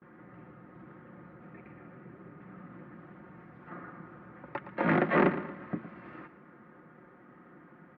wood creak low sit down on loose park bench and get up
bench, creak, down, get, low, park, sit, up, wood